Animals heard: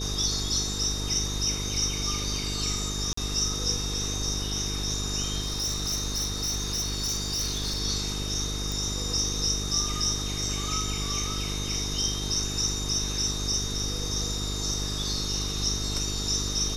Black-throated Antbird, Bluish-fronted Jacamar, Undulated Tinamou, White-winged Becard